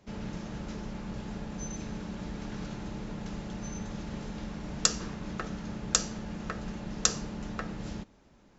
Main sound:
valve